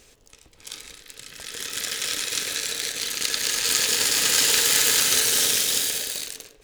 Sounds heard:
rattle (instrument), percussion, musical instrument, music